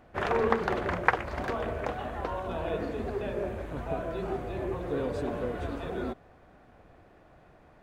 Pro Stock 1 - Santa Pod (C)
Recorded using a Sony PCM-D50 at Santa Pod raceway in the UK.